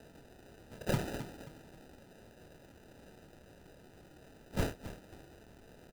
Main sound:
sneeze